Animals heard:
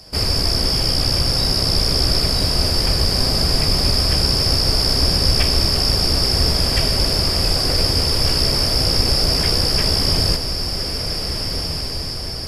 Common Grackle